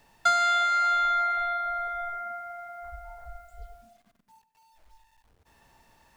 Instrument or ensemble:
harpsichord